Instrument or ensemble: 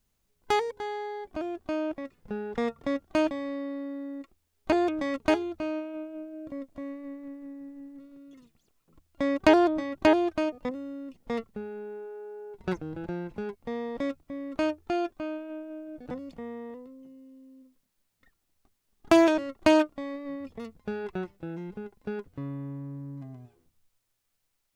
acoustic guitar